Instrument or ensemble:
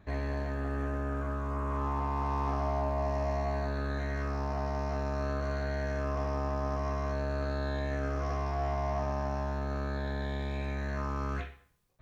didgeridoo